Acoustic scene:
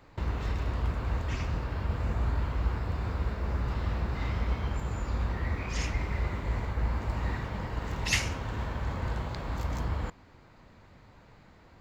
park